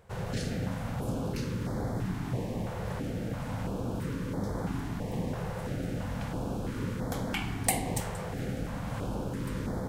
Riga International Airport, departure gate C4 XY 23.02.16
Waiting for a departure at the gate C4 of Riga's International Airport.
Made with Roland R-26's XY mics.
Airport, ambience, Atmosphere, Field-Recording, Latvia, People, Riga